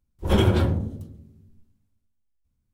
Moving a large metal object. Can't remember what it was, think it was an oil drum.